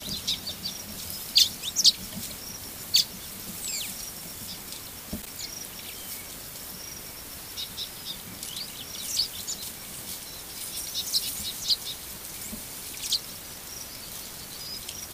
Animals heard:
Chestnut Weaver